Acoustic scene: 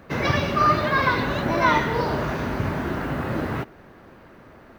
residential area